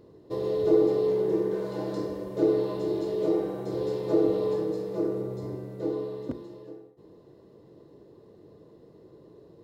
Gong being used as a plate reverb. That is, sound is being sent into the gong with a speaker.